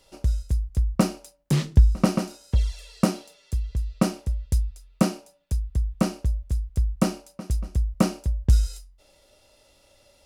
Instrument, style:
drum kit, rock